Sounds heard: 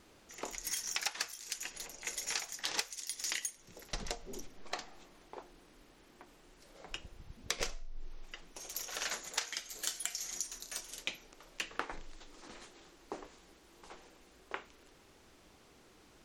door open close, footsteps, keychain